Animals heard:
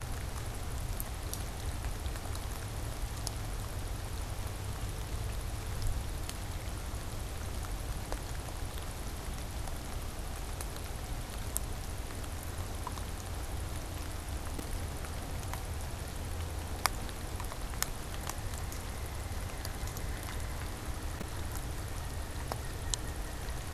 Pileated Woodpecker